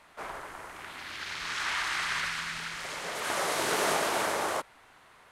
124-Portsmouth-Pebble-beach-2-minutes
Seaside recording at the Portsmouth beach April 2012, with an Olympus LS-10.
No filtering, no editing.
Just another day with Stout Games!
beach, field-recording, ocean, pebble-beach, pebbles, sea, stones, stout-games, water, waves